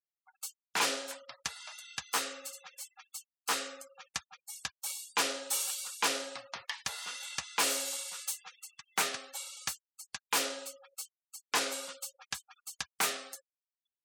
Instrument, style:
drum kit, rock